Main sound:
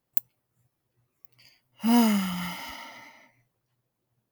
sigh